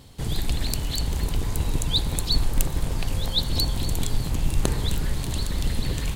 bonfire in garden
I recorded a bonfire in my garden, one quiet evening. In the background there's a lot of birdsong and maybe a little noise from the kitchen, inside the house if you listen carefully. At some point there's a dog laying down beside me, but it's hard to hear.
This was recorded with a Sony HI-MD walkman MZ-NH1 minidisc recorder and a pair of binaural microphones. Edited in Audacity 1.3.9
binaural, birds, bonfire, burning, fire, garden